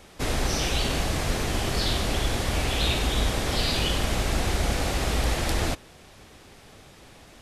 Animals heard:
Red-eyed Vireo